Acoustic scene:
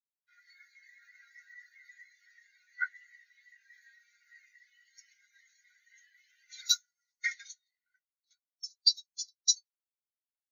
kitchen